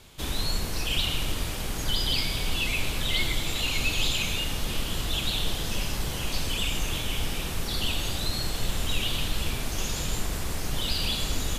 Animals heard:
American Robin, Black-capped Chickadee, Black-throated Green Warbler, Red-eyed Vireo